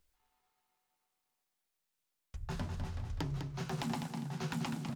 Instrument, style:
drum kit, pop